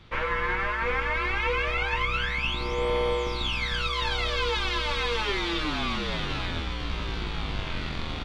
Sounds from an analog sound device called 'The Benjolin' a DIY project by Rob Hordijk and Joker Nies. Sometimes recorded in addition with effects coming from a Korg Kaoss Pad.
benjolin, hardware, electronic, noise, analog, circuit, synth, sound